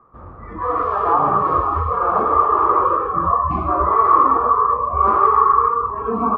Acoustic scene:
subway station